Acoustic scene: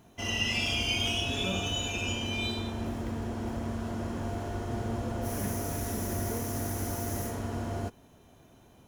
subway station